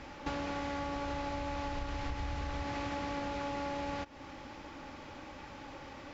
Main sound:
fan